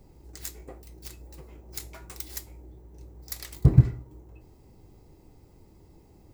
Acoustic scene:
kitchen